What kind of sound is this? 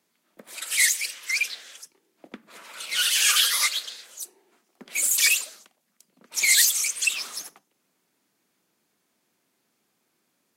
Rubber Skid
Rubbing and sliding a wet shoe on a wet tire to make a rubber squeak/sliding sound. Recorded with a Tascam DR-05.
friction, rubber, shoe, skid, slide, squeak, squeaky, squick, tire, wet